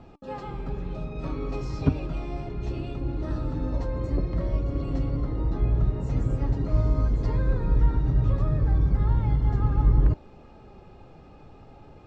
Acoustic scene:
car